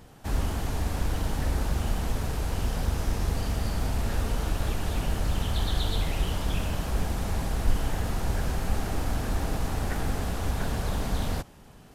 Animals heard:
Black-throated Green Warbler, Ovenbird, Purple Finch, Unknown